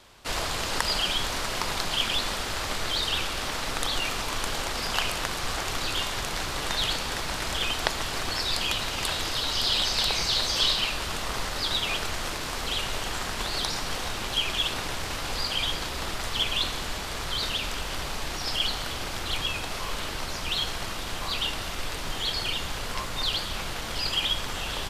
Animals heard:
Ovenbird, Red-eyed Vireo